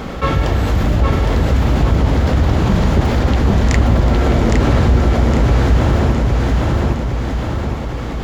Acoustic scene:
street